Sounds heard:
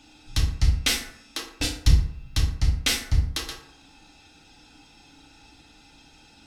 drum kit, percussion, musical instrument, music